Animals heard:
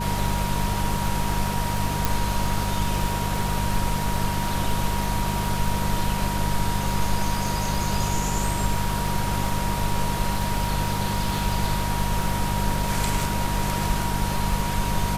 Blackburnian Warbler